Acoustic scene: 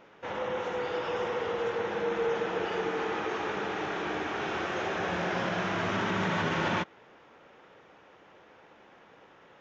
subway station